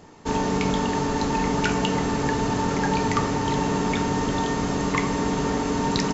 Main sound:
pump